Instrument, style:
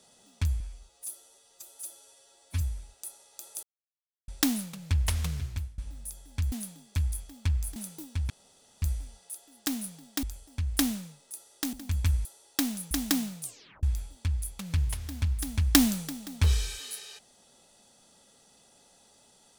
drum kit, jazz